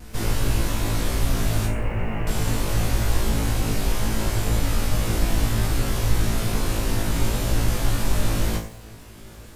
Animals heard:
Hermit Thrush